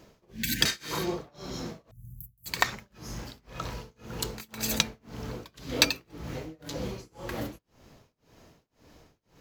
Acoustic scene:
restaurant